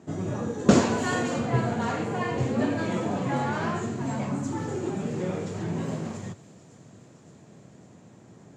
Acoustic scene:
cafe